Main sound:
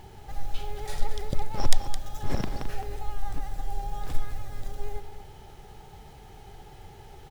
mosquito